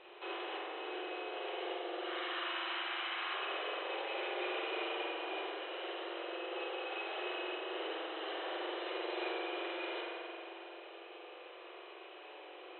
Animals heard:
Tufted Titmouse